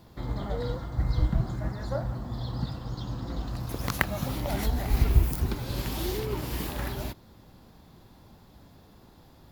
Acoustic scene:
park